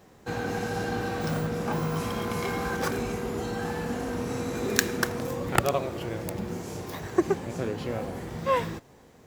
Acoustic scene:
cafe